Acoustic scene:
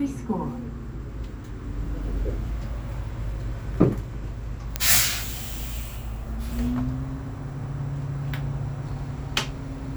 bus